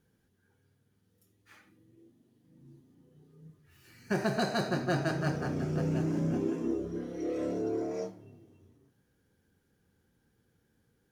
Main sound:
laughter